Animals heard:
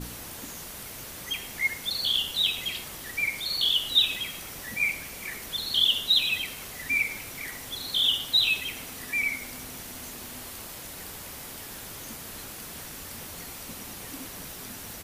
Spotted Morning-Thrush